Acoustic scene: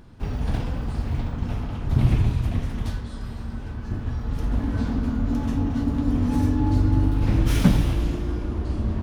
bus